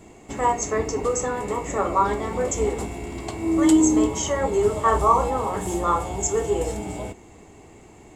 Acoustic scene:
subway